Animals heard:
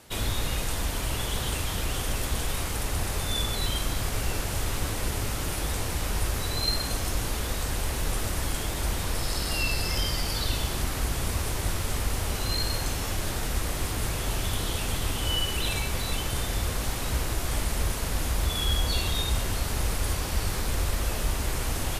Hermit Thrush, Orange-crowned Warbler